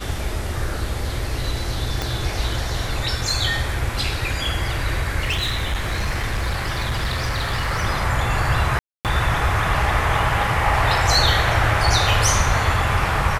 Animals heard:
American Crow, Common Yellowthroat, Gray Catbird, Northern Cardinal, Ovenbird